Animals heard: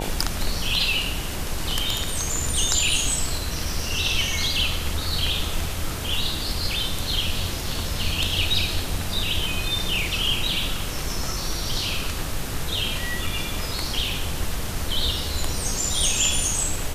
Black-throated Blue Warbler, Blackburnian Warbler, Chestnut-sided Warbler, Ovenbird, Red-eyed Vireo, Wood Thrush